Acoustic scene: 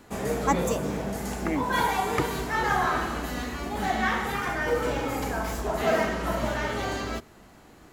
cafe